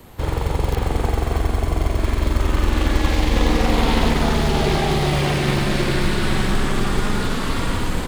Helicopter overhead. Venice Beach, LA. 2019
Helicopter passing overhead/ LA, Venice beach. January 2019
beach, binaural, helicopter